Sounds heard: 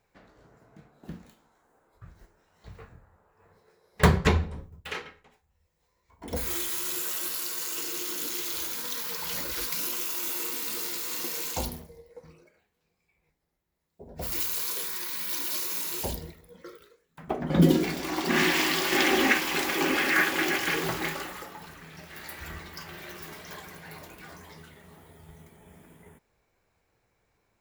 door open close, footsteps, running water, toilet flushing